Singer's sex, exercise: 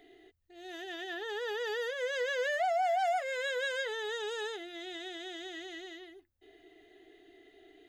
female, arpeggios